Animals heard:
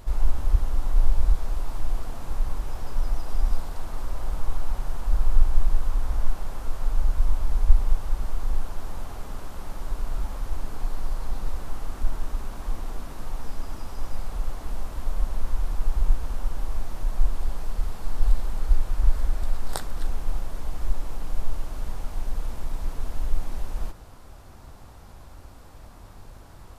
Yellow-rumped Warbler